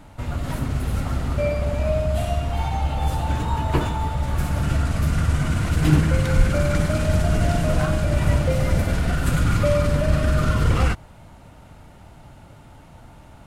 Train leaves Purwokerto Station. The station's announcement tone, a rendition of "Di Tepinya Sungai Serayu" can be heard. Recorded from the train with a Zoom H4N.
indonesia, purwokerto